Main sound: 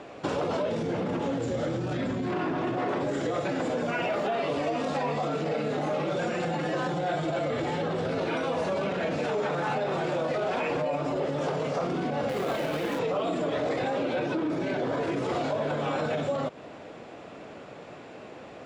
speech